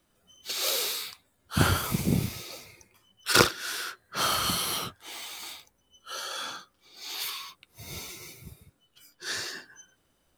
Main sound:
sigh